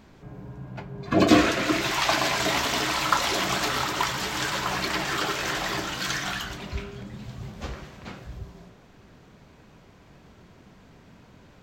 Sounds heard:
toilet flushing